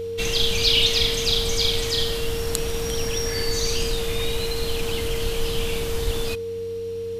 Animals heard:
Black-throated Green Warbler, Eastern Wood pewee, Ovenbird, Red-eyed Vireo